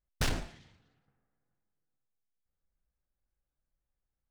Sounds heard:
gunshot and gunfire, explosion